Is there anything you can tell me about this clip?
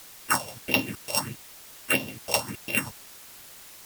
LoopSet 02.01-SimpleDoor
Something went wrong with this sound - instead of exporting 2 bars, I ended up with 1 and 3/4 bars, so it does not loop properly.
The next sound in this pack is the corrected version.
I was showing the spectrogram of different sounds to my daughter Joana, who has just turned 6.
At some point I decided to let her choose what sounds to look at. She initially picked 'cat', 'dog' and 'dragon'. And then typed in a sentence 'locking a door', and eventually we got to this sound:
Joana realized it had rhythmic properties and said "sounds like a rhythm". I played it in loop mode and she said "too fast!". We agreed that the gaps between the sounds were just not right and needed rearranjing. - At this point I was already thinking of the Continuum-4 mini-dare :-)
I will add more sounds to this pack soon, with modified versions or additional sounds layered on top.
door-handle, rhythmic, loopable, seamless-loop, door, 2bars, Joana, 150bpm, simple, mistake, wrong, Continuum-4, rhythm, loop